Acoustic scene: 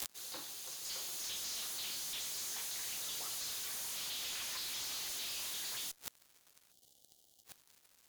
restroom